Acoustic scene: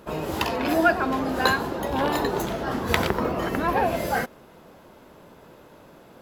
crowded indoor